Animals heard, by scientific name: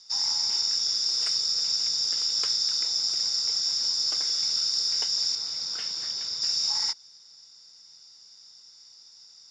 Boana albopunctata